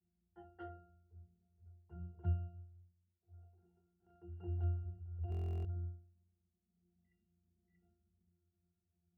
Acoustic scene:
kitchen